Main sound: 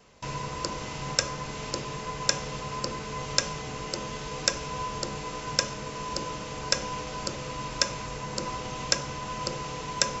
valve